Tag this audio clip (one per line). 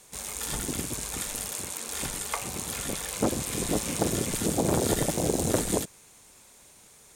Crash
Skid
Mountain-Bike